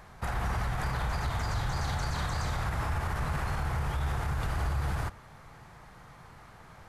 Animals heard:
Ovenbird, unidentified bird